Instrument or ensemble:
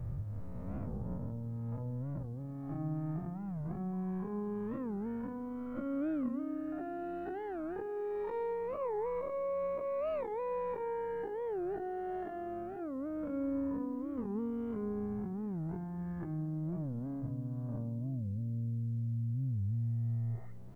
electric guitar